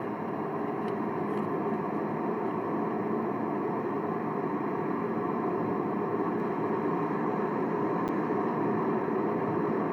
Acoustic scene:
car